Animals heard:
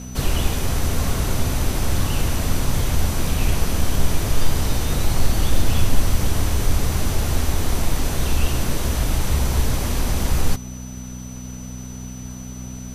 Eastern Wood pewee, Red-eyed Vireo